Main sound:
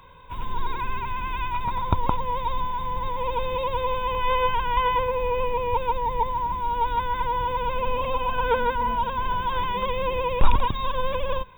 mosquito